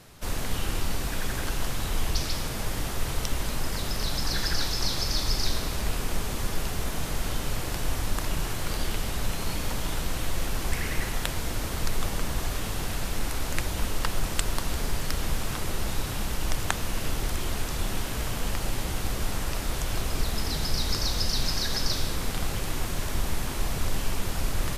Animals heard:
Eastern Wood pewee, Ovenbird, Wood Thrush